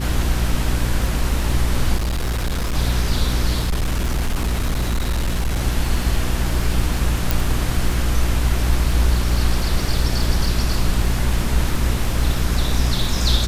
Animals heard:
Ovenbird, Winter Wren